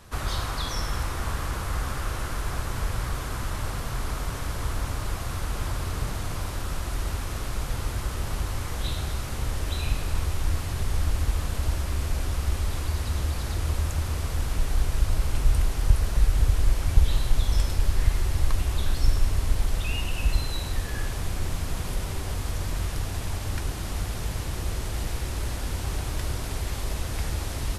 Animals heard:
Gray Catbird